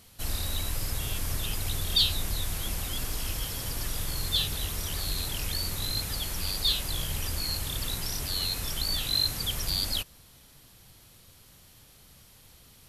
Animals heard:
Eurasian Skylark, Hawaii Amakihi